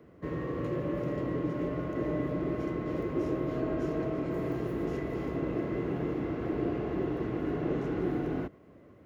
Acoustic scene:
subway